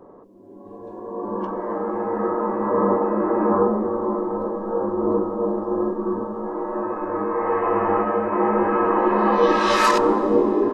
Deep large, smooth and complex one shot movement in an electroacoustic style. Made of edited home recording.
movement, smoth, slow, electroacoustic, deep, percussive